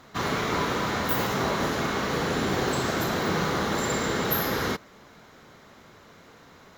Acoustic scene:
subway station